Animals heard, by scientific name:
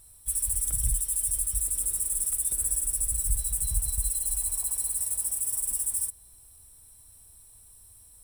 Diceroprocta vitripennis